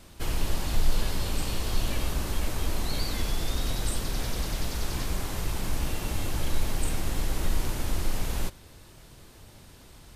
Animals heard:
Chipping Sparrow, Eastern Wood pewee, Hermit Thrush, Ovenbird, Red-breasted Nuthatch, Unknown